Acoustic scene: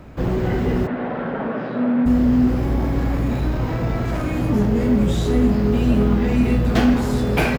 cafe